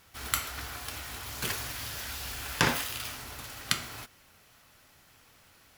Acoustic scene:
kitchen